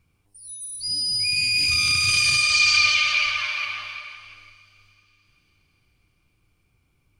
An artificial scream, produced via a feedback loop and an delayed octaver effect on an guitar amplifier.
amp: Laney MXD 30
synthetic, scream, cry